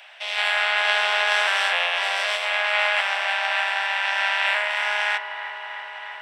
derived from a song about Francois, he is someone's cat :)
funny, vocoder